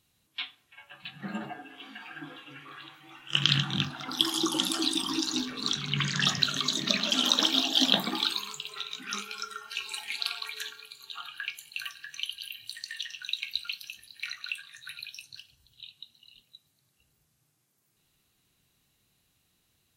Last water out
The water going out of bathtub.
flush, slurp, water